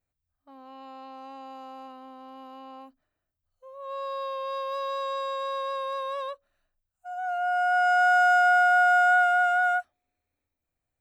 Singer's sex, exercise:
female, long tones